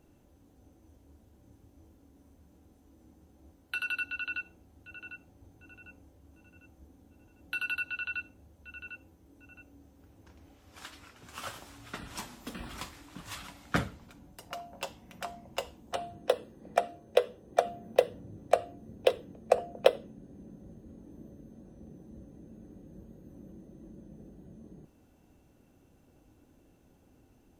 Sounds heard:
footsteps, light switch, phone ringing